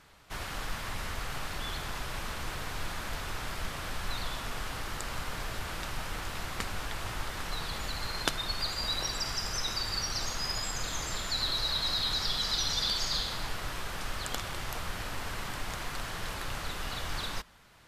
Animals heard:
Blue-headed Vireo, Ovenbird, Winter Wren